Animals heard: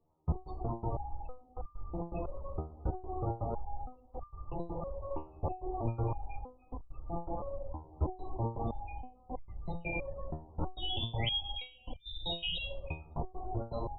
Baltimore Oriole, Scarlet Tanager